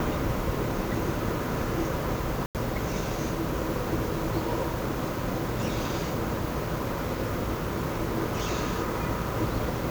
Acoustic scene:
park